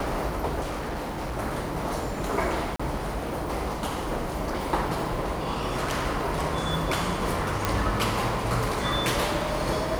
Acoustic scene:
subway station